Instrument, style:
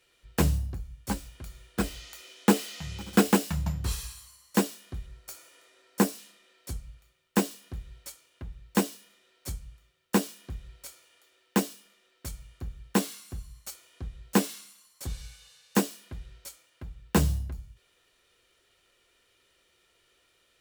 drum kit, rock